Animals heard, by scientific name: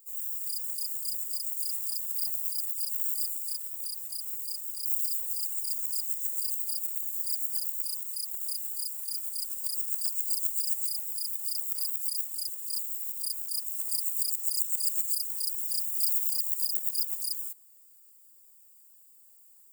Pseudochorthippus parallelus